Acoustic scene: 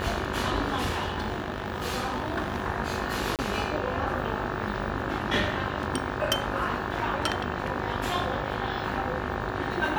restaurant